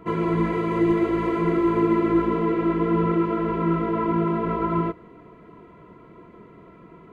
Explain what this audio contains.
Dark Planet
This work will add a dark atmosphere to your project.
ambience, ambient, atmosphere, background, dark, deep, drone, drop, experimental, location, menu, pad, soundscape, space, textures